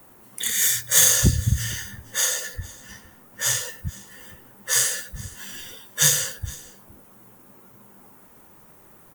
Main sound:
sigh